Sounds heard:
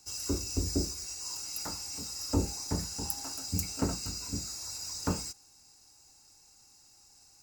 running water